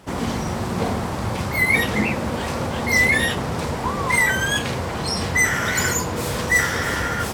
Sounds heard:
bird, wild animals, animal